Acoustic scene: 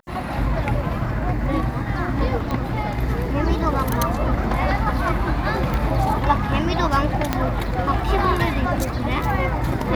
park